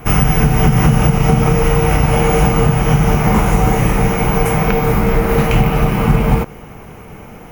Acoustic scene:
elevator